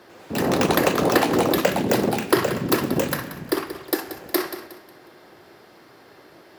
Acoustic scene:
residential area